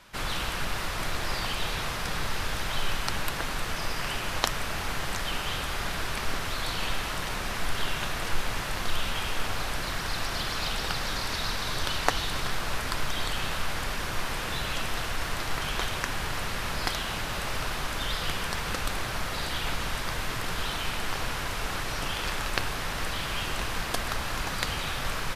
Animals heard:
Ovenbird, Red-eyed Vireo